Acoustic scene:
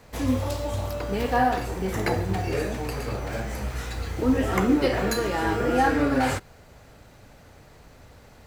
restaurant